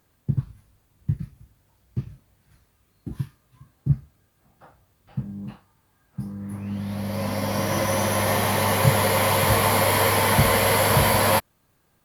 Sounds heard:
footsteps, vacuum cleaner